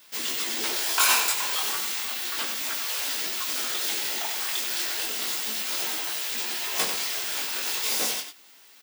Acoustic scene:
kitchen